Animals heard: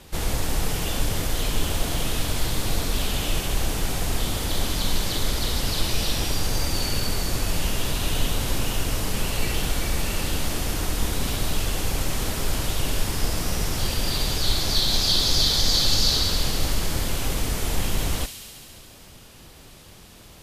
Black-throated Green Warbler, Ovenbird, Red-eyed Vireo